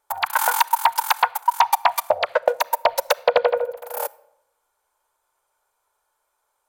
20140306 attackloop 120BPM 4 4 23rd century loop3f
This is a variation of 20140306_attackloop_120BPM_4/4_23rd_century_loop1 and is a loop created with the Waldorf Attack VST Drum Synth. The kit used was 23rd century Kit and the loop was created using Cubase 7.5. The following plugins were used to process the signal: AnarchRhythms, StepFilter, Guitar Rig 5 and iZotome Ozone 5. The different variants gradually change to more an more deep frequencies. 8 variations are labelled form a till h. Everything is at 120 bpm and measure 4/4. Enjoy!
drumloop, rhythmic, beat, electro, loop, granular, electronic, dance, 120BPM